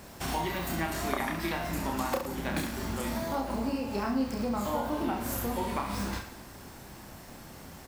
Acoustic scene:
restaurant